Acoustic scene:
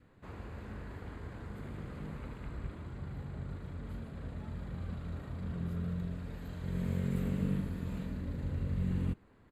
street